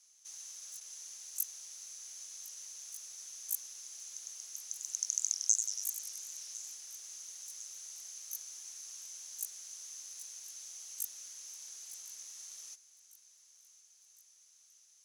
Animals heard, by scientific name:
Pholidoptera griseoaptera